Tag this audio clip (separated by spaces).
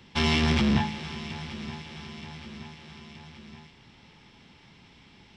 Snare Hi Beat Music Hat Hip Faux Propellerheads Live Loop Snickerdoodle Guitar Funk Drum Drums Hop Electronic Reason Groove Acoustic Bass BPM String Nylon Kick